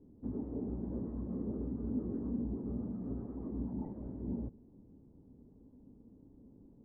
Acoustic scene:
restroom